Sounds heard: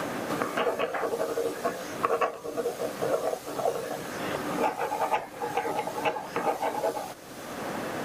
writing, domestic sounds and home sounds